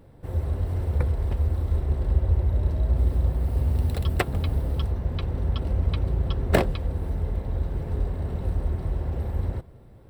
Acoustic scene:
car